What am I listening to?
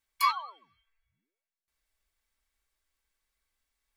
Tweaked percussion and cymbal sounds combined with synths and effects.